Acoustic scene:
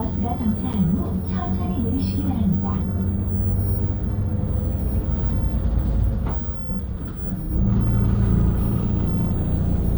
bus